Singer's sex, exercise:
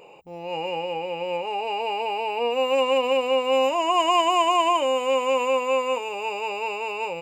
male, arpeggios